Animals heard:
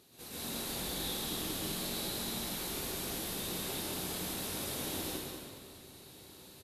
Eurasian Skylark